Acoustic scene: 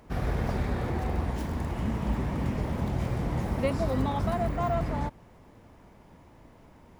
street